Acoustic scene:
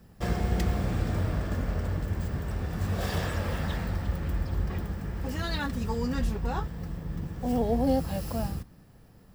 car